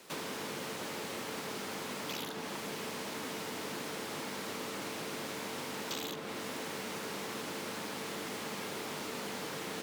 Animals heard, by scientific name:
Chorthippus brunneus